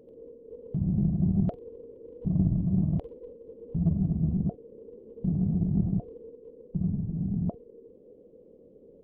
Noise bursts created with a slow stepping random LFO with some delay and distortion. Created with RGC Z3TA+ VSTi within Cubase 5. The name of the key played on the keyboard is going from C1 till C6 and is in the name of the file.